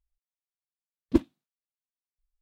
High Whoosh 06
woosh, whip, whoosh, swoosh